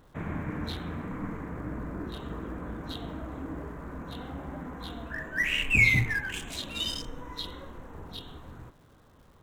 garden heighborhood two cars
neigborhood atmo summer - birds close - cessna passing in distance - some voices far away -2cars
leaving and comming duration 1:45 min
AB, Austria, cars, field-recording, nature, neighbors